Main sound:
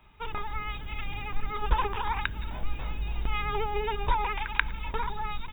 mosquito